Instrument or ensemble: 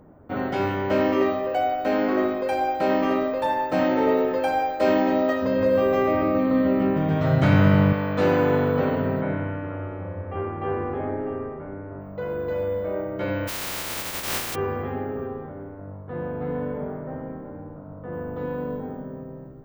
solo piano